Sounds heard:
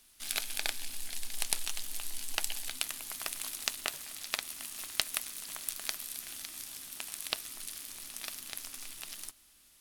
frying (food), domestic sounds and home sounds